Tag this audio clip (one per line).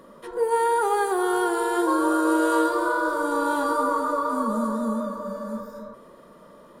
90bpm
acapella
singing